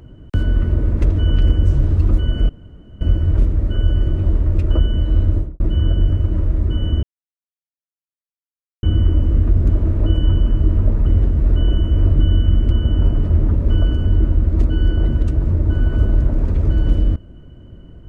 Seatbelt Light
A recording of the seat belt indicator going off while driving slowly.
car, indicator, seatbelt, recording, light